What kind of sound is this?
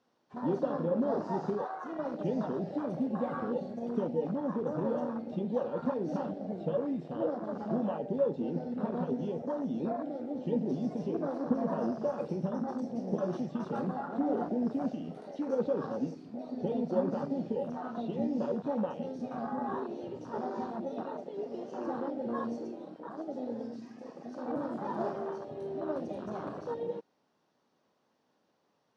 Mixture of megaphone loop sound in chinese street (Songpan)